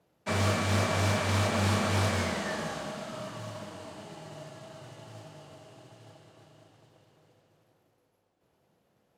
A hand dryer in a restroom, somewhere in GB. Microphone is stationary. More low frequencies.